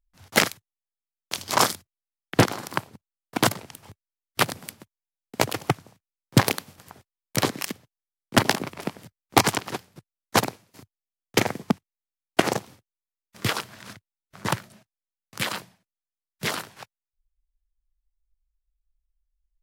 Short Length Walk Snow
Short/hasty walking on a gravel path with little, fresh but cleared Snow, close mic.
Recorded on a Zoom H2 with internal Microphone, slightly Processed with EQ and Compression for closer feel, Compiled from Long Recording.
Footsteps, Outdoors, CloseUp, Field-Recording, Crunch, Snow, Crunchy, Ice, Outside, Walking